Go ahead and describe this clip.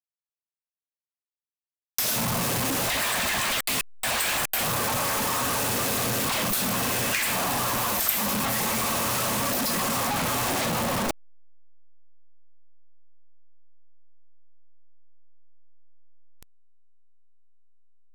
Few (realistic) clicks on a keyboard. Go ahead and do whatever you want with this.
key, keyboard, typing, type, computer, click, keys